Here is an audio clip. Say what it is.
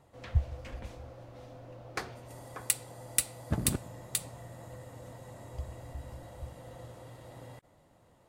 Starting Stove
Starting up my gas stove.
burner, ignition, starter